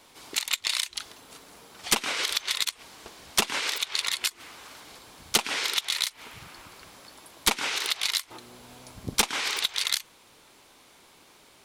Seven rounds from a lever-action Marlin 1984C (cowboy rifle) in .357 Magnum. In most cases, the reports come rapidly on one another - this was necessary in order to eliminate background noise pollution. In one or two cases, there is a nice "decay" as the shot echoes into the distance.
1984c, 357, action, bang, carbine, cowboy, gunshot, lever, mag, magnum, marlin, report, rifle, seven, shots